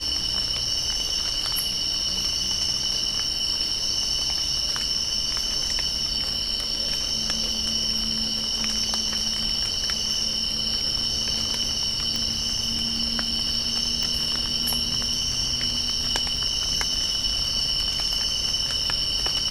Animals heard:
White-eared Ground-Sparrow